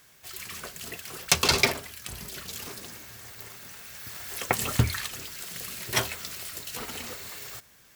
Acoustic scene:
kitchen